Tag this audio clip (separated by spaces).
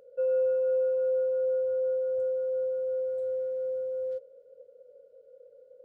bell bells bell-set bell-tone bong ding dong ping